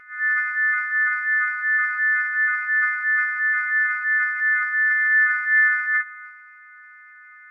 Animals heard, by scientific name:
Neocurtilla hexadactyla